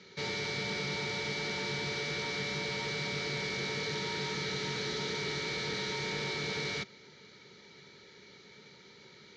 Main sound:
pump